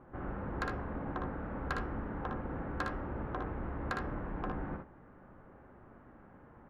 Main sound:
valve